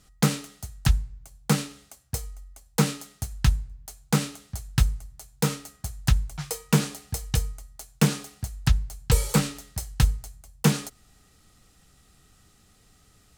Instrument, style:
drum kit, rock